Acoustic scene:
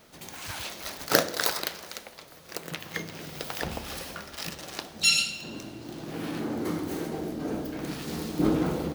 elevator